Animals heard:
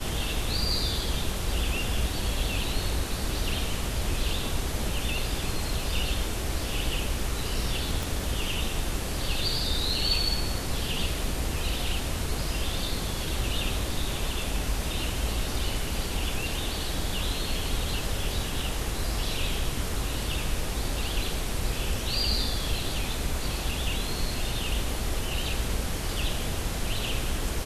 Eastern Wood-Pewee, Red-eyed Vireo